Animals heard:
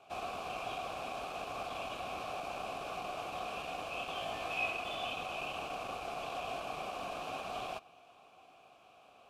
Hermit Thrush